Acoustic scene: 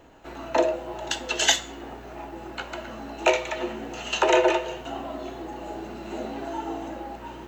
cafe